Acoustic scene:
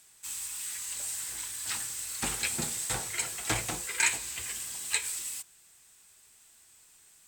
kitchen